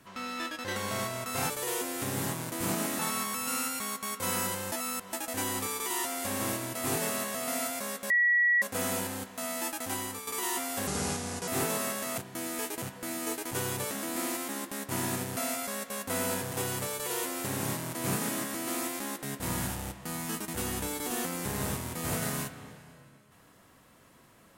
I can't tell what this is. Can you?
A short buzzing melody reminiscent of oldschool videogames that starts out low and grating then gets higher and thinner.
synth-loop, atari, 8-bit, videogames, melody, lo-fi, synth-melody, noisy, noisy-melody, gamesounds, noise, videogame, loop